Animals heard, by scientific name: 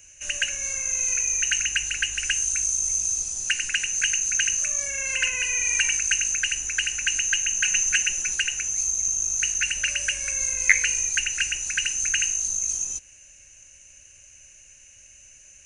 Leptodactylus podicipinus, Physalaemus albonotatus